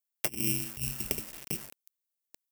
Balloon Weird Noise
Weird Balloon noise - Zoom H2
balloon, pitch-up